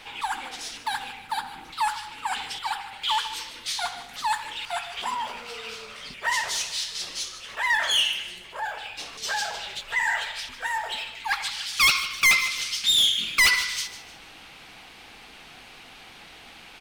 This is my favourite place when live a lot of parrots which like people. This was recorded in the afternoon, with zoom H2N (xY), in Kielce, in Poland.
Animal, animales, bird, birds, birdsong, Breeding, cockatiels, exotic, exotic-birds, loro, loros, nature, pajaro, papugarnia, Papugarnia-Ara, parrot, Parrots, Pet, ptaki, relaxing, screaming, singing, squeaking, talking, zwierzaki